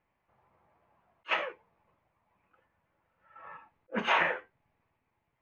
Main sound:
sneeze